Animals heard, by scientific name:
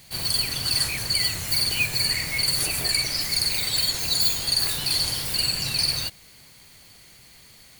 Gryllus campestris